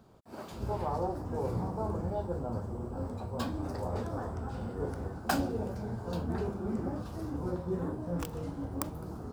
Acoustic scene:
crowded indoor